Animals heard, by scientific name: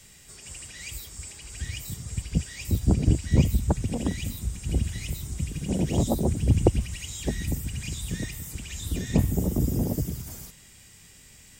Meimuna opalifera